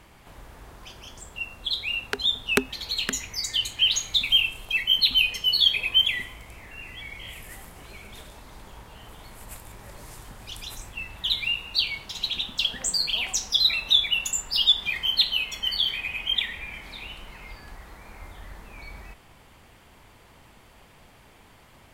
This is common forest bird Sylvia atricapilla. It was recorded with Zoom H2N (XY), in the forest in Kielce in Poland